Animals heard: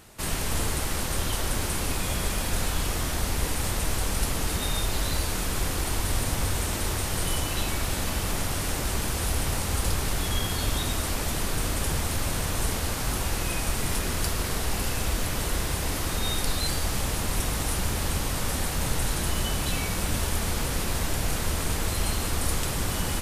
Hermit Thrush